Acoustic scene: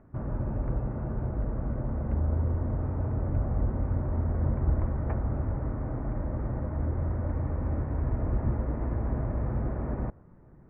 car